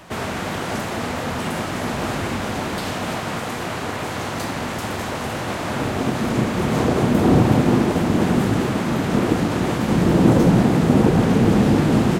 Thunderstorm in Sevilla 2018
Electric storms are not very common in Sevilla, so after a couple of days of intense activity, I recorded some thunders from my window :)
Gear: Zoom H6N built-in mics
Edit: Wavelab (just fades)